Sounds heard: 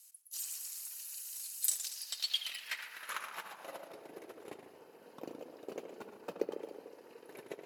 cutlery dishes, running water